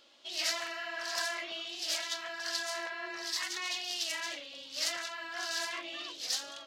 Nira's Song number 7 from the "Kayapo Chants". Group of female Kayapó native brazilian indians finishing the ritual of the warrior, in "Las Casas" tribe, in the Brazilian Amazon. Recorded with Sound Devices 788, two Sennheiser MKH60 in "XY".
amazon, brasil, brazil, caiapo, chant, female-voices, field-recording, indian, indio, kayapo, music, native-indian, rainforest, ritual, tribal, tribe, tribo, voice